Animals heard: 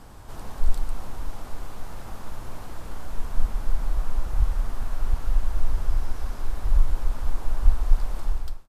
Yellow-rumped Warbler